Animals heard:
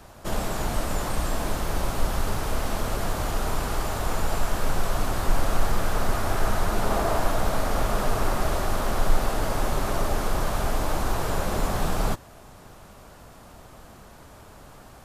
Blackburnian Warbler, Golden-crowned Kinglet